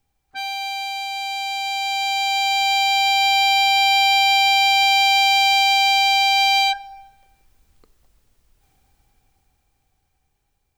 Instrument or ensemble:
accordion